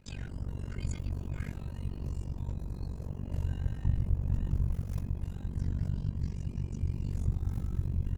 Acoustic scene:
car